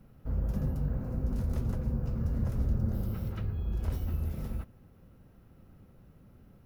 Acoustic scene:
bus